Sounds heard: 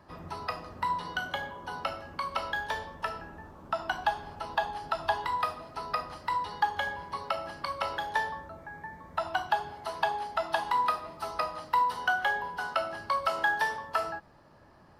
phone ringing